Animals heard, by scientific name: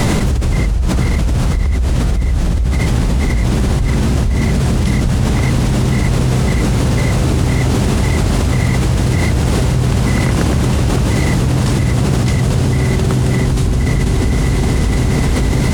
Oecanthus fultoni